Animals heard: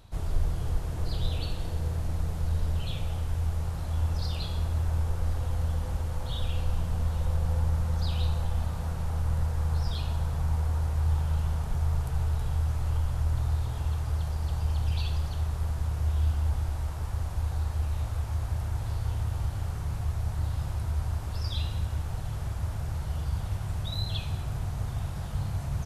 Ovenbird, Red-eyed Vireo